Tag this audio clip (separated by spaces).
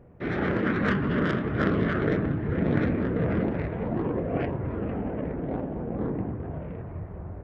aircraft aviation F16 fighter jet military plane